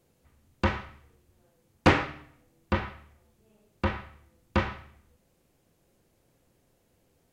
20070128.toc.toc
bangs produced by a wooden cabinet door
bang, door, percussion